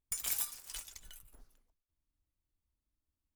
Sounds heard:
glass